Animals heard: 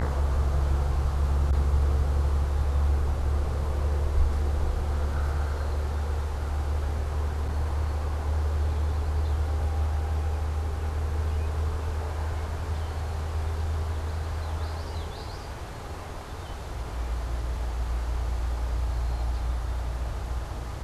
Black-capped Chickadee, Common Yellowthroat